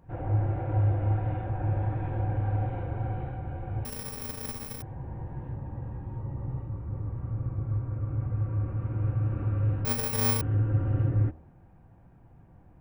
atmosphere sci-fi horror sndtrk 02
Same as the above file except reversed or turned backward.
audacity, filters, horror, processed, sci-fi, scream